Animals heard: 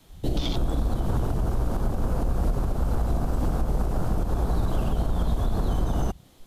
Black-throated Green Warbler, Purple Finch